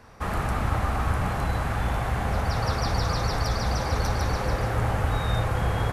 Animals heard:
Black-capped Chickadee, Swamp Sparrow